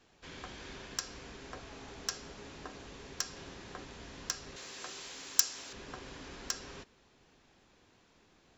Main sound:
valve